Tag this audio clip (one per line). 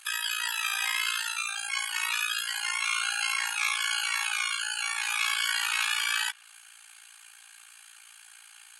corsica-s
crazy
electric-piano
fwist
image-to-sound
loop
loopy
mad
melody
music
repetitive
rhodes
samples